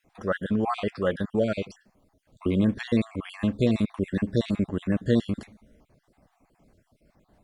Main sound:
speech